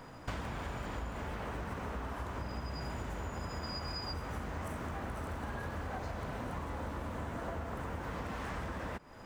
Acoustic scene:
street